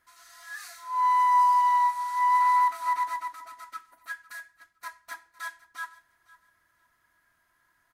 Kaval Play 03
Recording of an improvised play with Macedonian Kaval
Macedonian, Instruments, Acoustic, Kaval